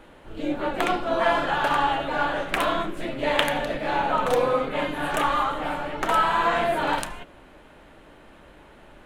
Rise Up: Sea-Tac Airport Travel Ban/Immigration Protest
"We've got to rise up, keep our people alive, gotta come together..."
Field/protest recording
Sea-Tac Airport (Seattle, WA, USA)
Immigration/Travel Ban Protest
1/28/2017?
This first recording comes from a bit later in the evening, people had been demonstrating in various ways for hours.
If anyone has pointers for the origins of this song/chant, I would love to learn more.
I will note that after this song, there was some discussion about appropriation of chants/protest music. I don't think it was about this song presented in the bulk of this recording, but one that was briefly sung after. I kept in a snippet at the end where someone can be heard suggesting a different song for this reason.
Source:
DPA 4060 mics (used as binaural) -> Sound Devices 702
song, chant